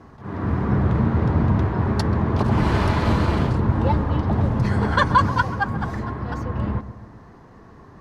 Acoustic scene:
car